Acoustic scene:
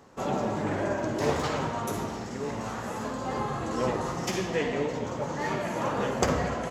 cafe